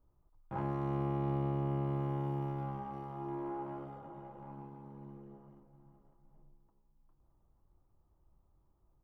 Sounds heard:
bowed string instrument, musical instrument, music